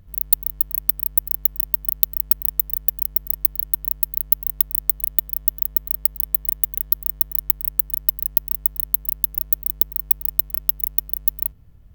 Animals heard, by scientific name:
Barbitistes kaltenbachi